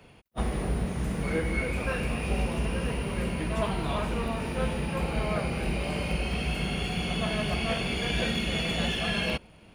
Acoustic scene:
subway station